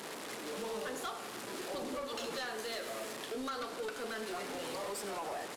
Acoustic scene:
restaurant